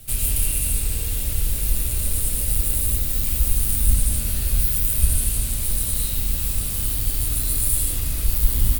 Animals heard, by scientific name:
Chorthippus dorsatus